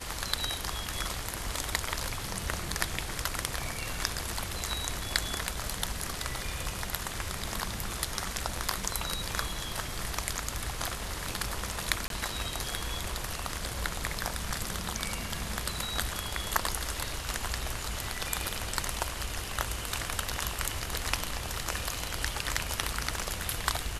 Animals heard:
Black-capped Chickadee, Wood Thrush